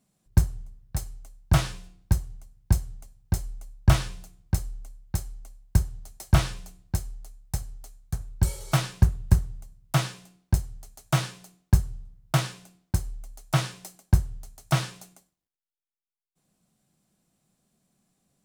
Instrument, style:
drum kit, rock